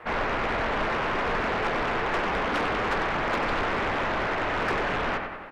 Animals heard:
Japanese Bush Warbler